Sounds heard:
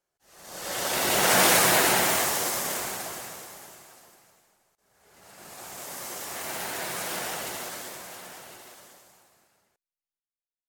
waves and surf, ocean, water